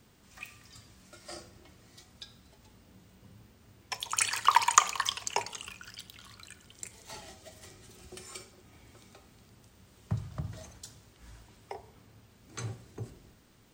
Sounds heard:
cutlery dishes, running water